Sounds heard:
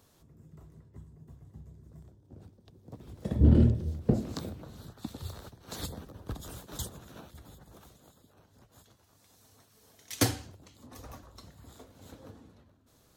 footsteps, keyboard typing, window open close